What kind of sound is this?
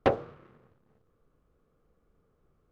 wooden tock fuzz
tap on the wooden resonance body of my Yamaha Piano. mixed with Fuzzplus Effect from Audio Damage
acoustic, fuzz, hit, piano, resonance, warm, winter, wood